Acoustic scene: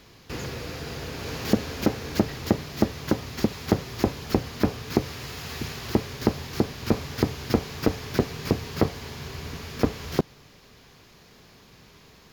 kitchen